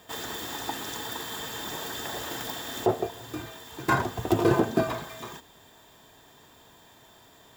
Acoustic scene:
kitchen